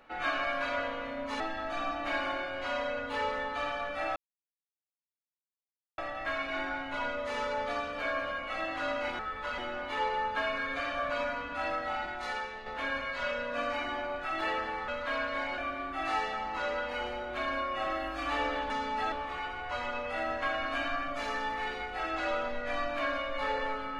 Church Bells
Bell ringers practising in Marsden, West Yorkshire. Untreated audio. A long silence has been recorded after the bells stop to enable noise removal. There is a some barely audible, infrequent, traffic noise and there are a few barely audible footsteps.
Recorded on a Roland R05 with Wolf Windshield.
Bell-ringing, Church-Bells, Church, Marsden, Bells, West-Yorkshire